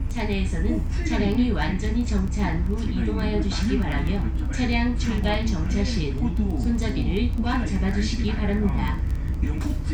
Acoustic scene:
bus